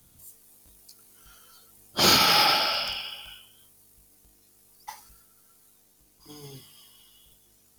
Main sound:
sigh